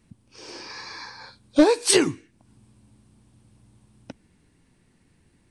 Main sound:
sneeze